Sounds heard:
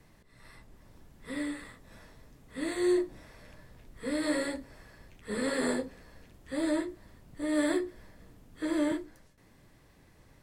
breathing, respiratory sounds